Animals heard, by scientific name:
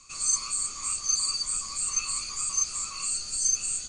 Boana albomarginata